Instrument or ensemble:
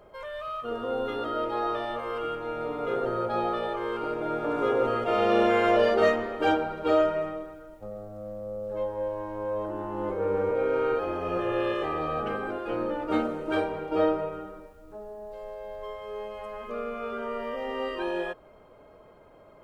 wind octet